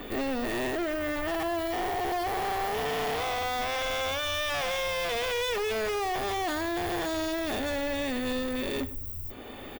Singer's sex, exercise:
female, scales